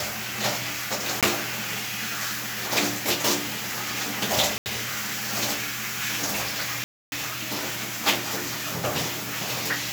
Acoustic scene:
restroom